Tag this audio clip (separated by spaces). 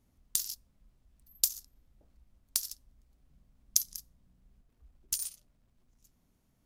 coins change pile hit coin penny dime